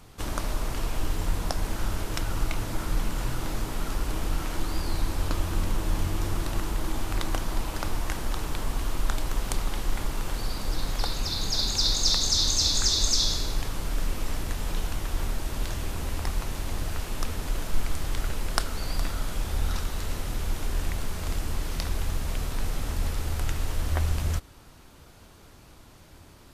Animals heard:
Eastern Wood pewee, Ovenbird